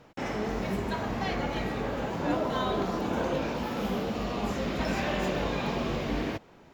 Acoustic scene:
crowded indoor